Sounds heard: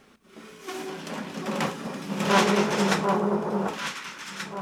squeak